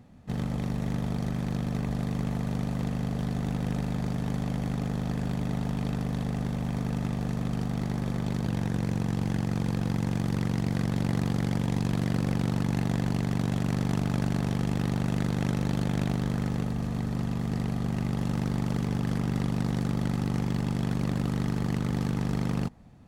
Moottoripyörä, ajoa asfaltilla / A motorbike, start, steady riding on asphalt, stopping, switch off, Harley Davidson, V8, 1340 cm3, a 1986 model
Harley Davidson, V8, 1340 cm3, vm 1986, harrikka. Käynnistys ja ajoa mukana asfaltilla tasaisella nopeudella, pysähdys ja moottori sammuu.
Paikka/Place: Suomi / Finland / Lohja
Aika/Date: 31.07.1991
Yle, Soundfx, Suomi, Finland, Field-Recording, Motorbikes, Motorcycling, Finnish-Broadcasting-Company, Tehosteet, Yleisradio